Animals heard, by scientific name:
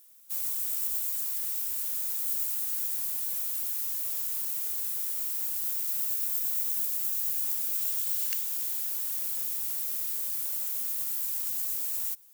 Stauroderus scalaris